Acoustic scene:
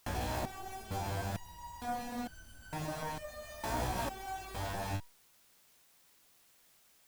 cafe